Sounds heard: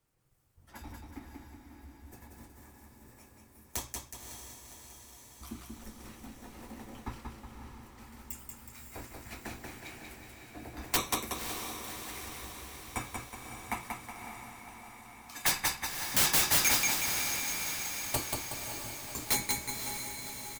cutlery dishes